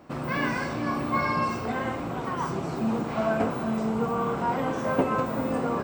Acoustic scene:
cafe